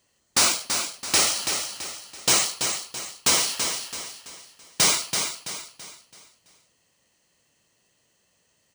recording of a pneumatic grease bomb working, air blowing and piston moving are present
recording, piston, air, blow